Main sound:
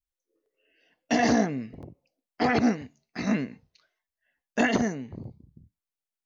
throat clearing